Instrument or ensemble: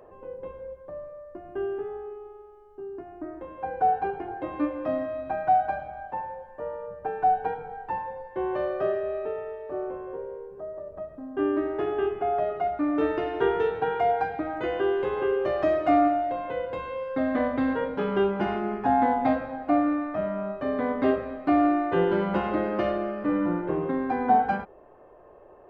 solo piano